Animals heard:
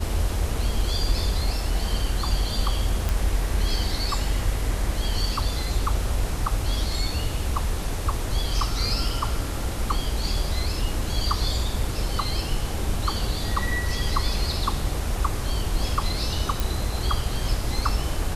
American Goldfinch